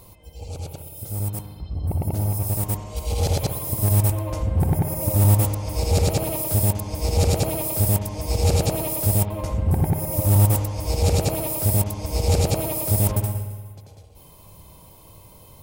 a nightmare of bumblbeezzzz
A sound reminded me of my previous fear of getting stung by a massive bumblebee buzzing 8 yrs old I got stung by it at the end of the day but the sound of it I found terrifying This i cobbled together for very short low frequency loop just enhancing along the way etc etc I am ashamed to say I cant recall the steps to make same on Audition
unreal, synthesised, effects, sound